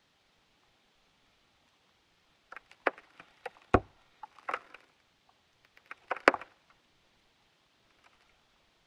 Field recording from an island just outside Helsinki, Finland. Ice is almost melted, just thin layers left.. It was a sunny day so ice kept craking, some light waves. Almost no wind.
Hydrophone -> Tascam HD-P2, light denoising with Izotope RX7
craking, field-recording